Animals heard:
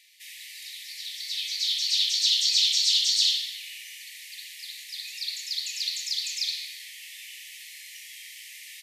American Robin, Black-capped Chickadee, Ovenbird, Red-eyed Vireo